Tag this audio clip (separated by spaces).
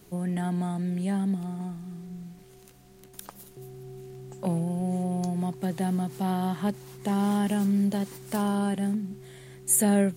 meditation Sanskrit relaxation healing Om mantra